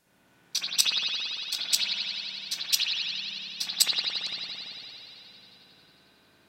With a sparked igniting a gas torch